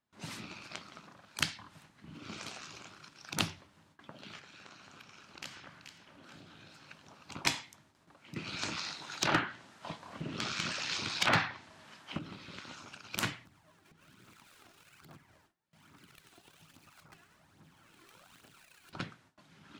sound from opening and closing a book
sound from a book opening and closing